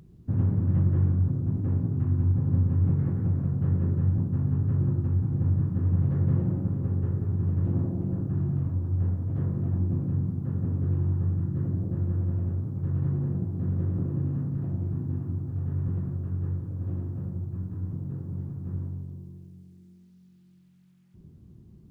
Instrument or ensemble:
timpani